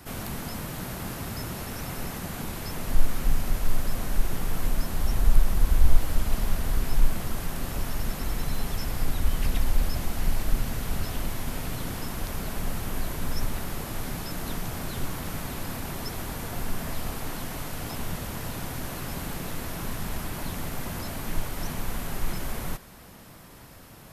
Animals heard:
Dark-eyed Junco, Gray-crowned Rosy-Finch, White-crowned Sparrow